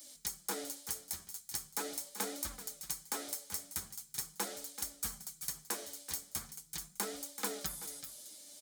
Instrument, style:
drum kit, rock